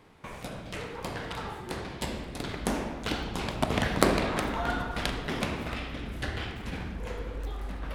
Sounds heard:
run